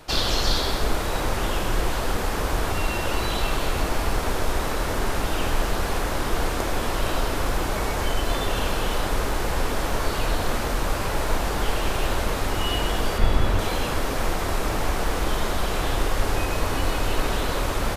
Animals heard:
Hermit Thrush, Ovenbird